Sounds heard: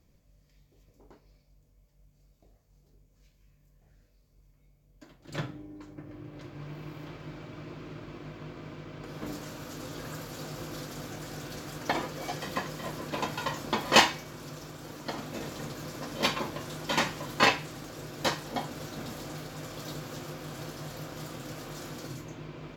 cutlery dishes, microwave, running water